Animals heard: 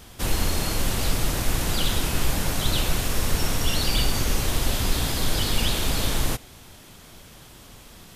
Black-throated Green Warbler, Ovenbird, Red-eyed Vireo